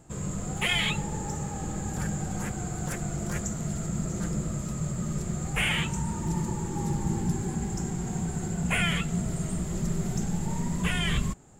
24_48- Recording of a squirrel ( I think it was a female) making some loud noises in a suburban area. This was a spur of the moment recording, so there is some handling noise. You can also hear cars, birds, crickets and fire engines in the background.